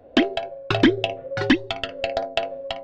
Done with Redrum in Reason
redrum, wavedrum